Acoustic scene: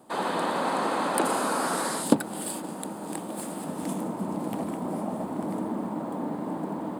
car